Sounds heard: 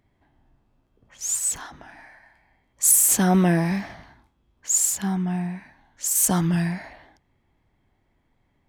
whispering, human voice